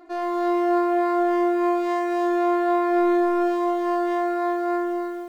FX Phased Grain 001
experimental, grain, modulation, Synthesis